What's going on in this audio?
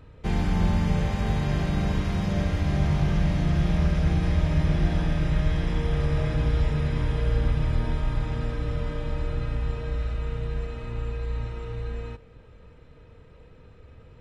Made by processing real and synthetic sounds.
harmonics, descending, organ, atmospheric, synthetic-atmospheres, blurred